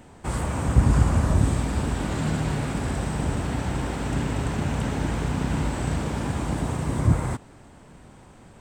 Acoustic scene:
street